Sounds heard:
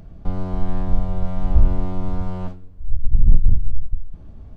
boat and water vehicle, vehicle